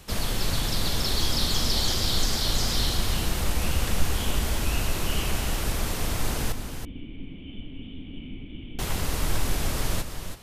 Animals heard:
Ovenbird, Scarlet Tanager